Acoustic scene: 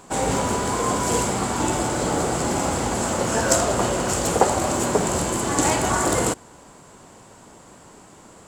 subway station